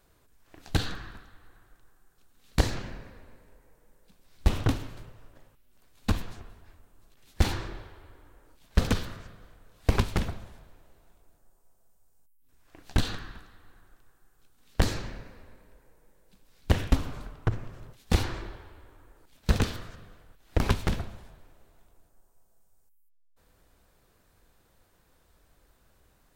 CLARKS Punches Hits heavier big boxing
reverb heavy body blows and falls.
punch, impact, thud, hit